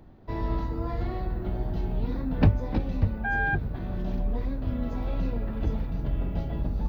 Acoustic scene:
car